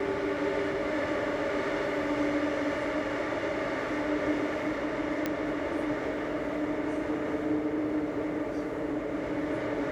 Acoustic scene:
subway